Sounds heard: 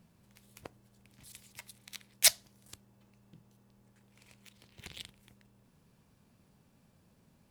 packing tape and duct tape, tearing, domestic sounds and home sounds